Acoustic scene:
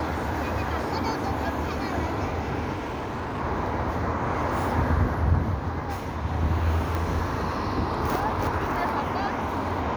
street